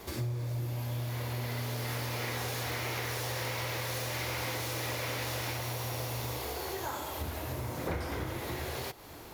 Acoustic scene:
restroom